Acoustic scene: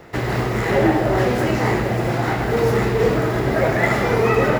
crowded indoor